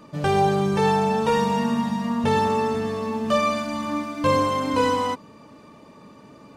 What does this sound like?
A little bit of cinematic music, fit for a movie of galactic proportions.
If you would like to use this in one of your projects, please send me a link to the final product. I would love to see how its being used.
This sound clip was created using virtual instruments included in Mixcraft 5.